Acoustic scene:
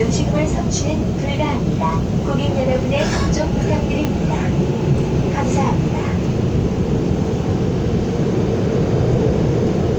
subway